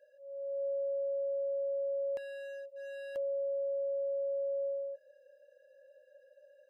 - Mono (frequency 555,amplitud 2)
- Amplification effect (11.5 dB)
- Phaser effect (from 2" to 3")
- Fade in effect (from 0" to 0.5")
- Fade out effect (from 4.5" to 5")